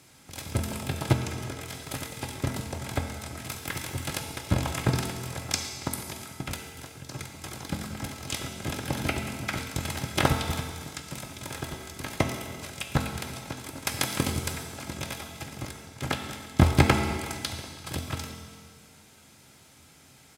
A hydrophone recording manipulated by granular synthesis.